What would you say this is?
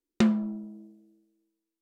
this is tom sample of an 14" tom which i was messing around tuning to give different brightnesses and sustains
recorded with an sm57 directly on it and edited in logic
beat, hit, sample, tom